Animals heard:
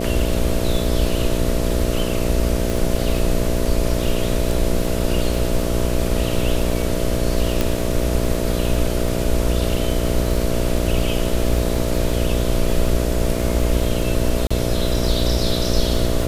Ovenbird, Red-eyed Vireo